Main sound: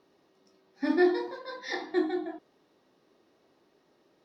laughter